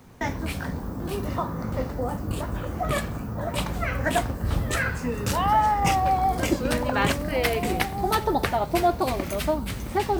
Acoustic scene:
residential area